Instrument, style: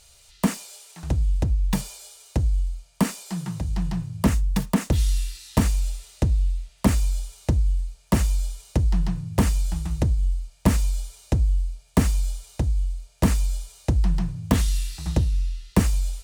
drum kit, rock